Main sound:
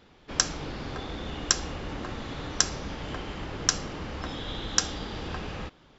valve